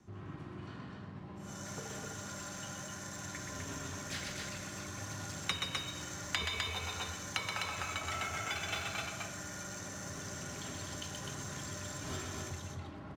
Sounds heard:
cutlery dishes, microwave, running water